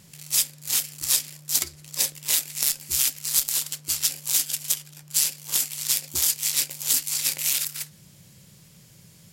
Stretching, clacking, and otherwise playing with a big plastic slinky.
Recorded with a Canon GL-2 internal microphone.
clack, request, slinky, stack, toy, toys, unprocessed